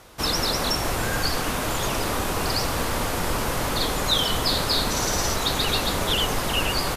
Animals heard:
Dusky Flycatcher, Fox Sparrow, MacGillivray's Warbler, Mountain Quail, Western Tanager